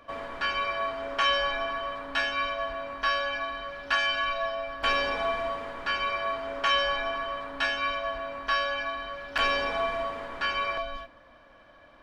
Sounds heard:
church bell, bell